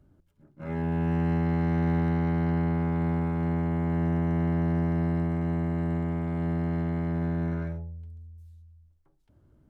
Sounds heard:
bowed string instrument, musical instrument, music